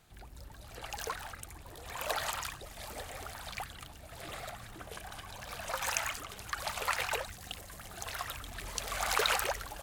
dramalj croatia beach
Recorded on the beach of Dramalj, Croatia at around midnight, on 2007-06-25. You can hear the water lashing the rocks and some city noise. This sample is made from about 7 separate recordings.
Location (recordings were made around here, but at night):
Recorded using Rode NT4 -> custom-built Green preamp -> M-Audio MicroTrack. Unprocessed.